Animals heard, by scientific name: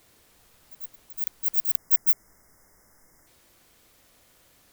Odontura stenoxypha